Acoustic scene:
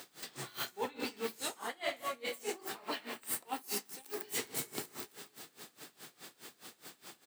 cafe